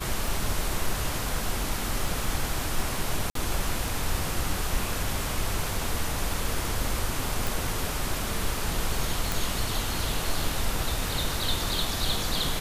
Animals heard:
Blackburnian Warbler, Ovenbird